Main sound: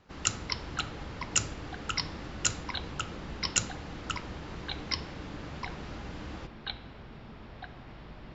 valve